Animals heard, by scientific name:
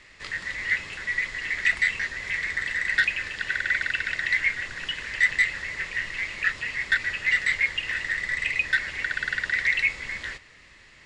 Boana bischoffi, Sphaenorhynchus surdus